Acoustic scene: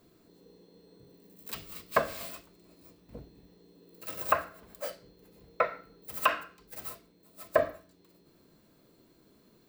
kitchen